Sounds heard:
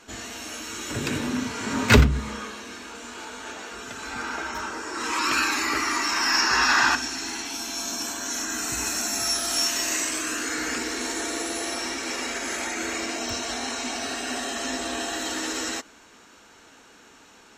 vacuum cleaner, wardrobe drawer open close